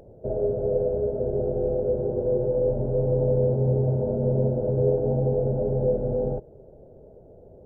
LAYERS 009 - UltraFreakScapeDrone - E0
LAYERS 009 - UltraFreakScapeDrone is an extensive multisample package containing 97 samples covering C0 till C8. The key name is included in the sample name. The sound of UltraFreakScapeDrone is already in the name: a long (over 2 minutes!) slowly evolving ambient drone pad with a lot of movement suitable for freaky horror movies that can be played as a PAD sound in your favourite sampler. It was created using NIKontakt 3 within Cubase and a lot of convolution (Voxengo's Pristine Space is my favourite) as well as some reverb from u-he: Uhbik-A.
drone, horror, evolving, multisample, pad